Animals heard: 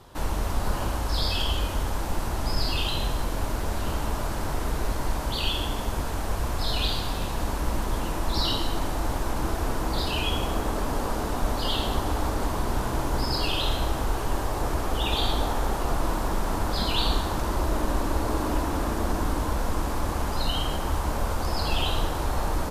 Red-eyed Vireo